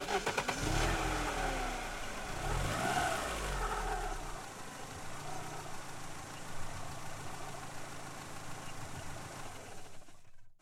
I recorded myself starting up my old 2001 Mustang that we rarely drive. Something I did every day and never thought about. I bought this car while still living in my old Church Hill neighborhood. I can still see it park out front of that old house....